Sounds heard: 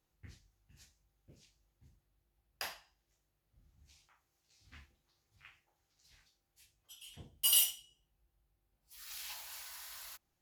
footsteps, light switch, running water